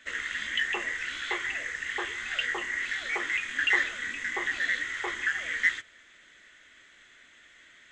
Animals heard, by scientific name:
Boana bischoffi, Boana faber, Leptodactylus latrans, Physalaemus cuvieri, Scinax perereca, Sphaenorhynchus surdus